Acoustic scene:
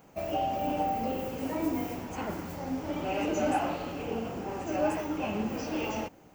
subway station